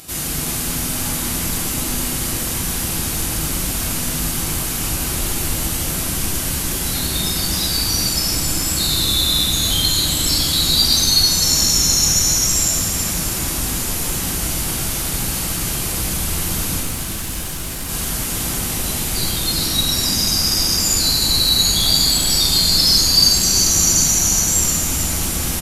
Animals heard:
Winter Wren